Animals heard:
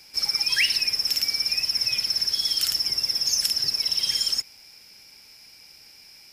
Klaas's Cuckoo